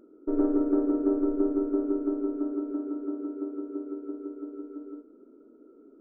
A piano chord with a pulsating dub style delay.